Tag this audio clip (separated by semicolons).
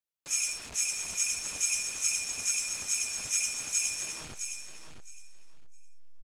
bells; christmas; alert; phone; mobile; sleigh-bells; telephone; ring-tone; cell